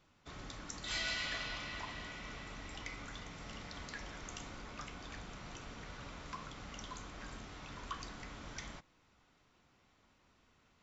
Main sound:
pump